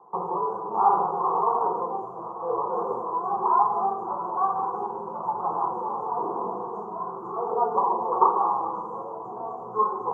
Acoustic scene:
restaurant